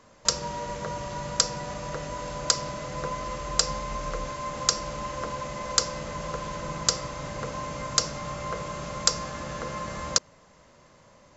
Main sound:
valve